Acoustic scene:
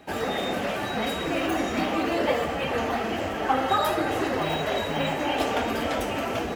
subway station